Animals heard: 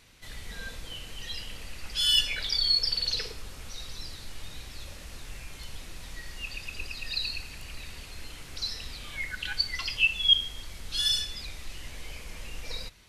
Apapane, Hawaii Akepa, Hawaii Creeper, Iiwi